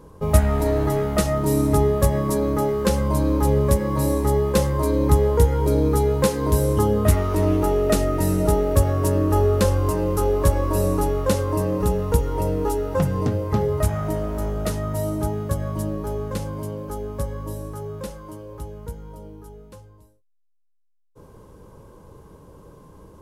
An unused music/drum/keys loop....very cool